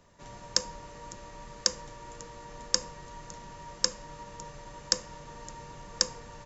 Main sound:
valve